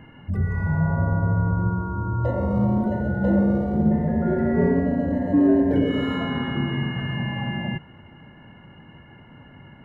Underground Scare Em
An eerie sound created and played over an E minor chord. Created on a MIDI guitar in my home studio.
em, film, guitar, halloween, horror, midi, nightmare, scary, tribulas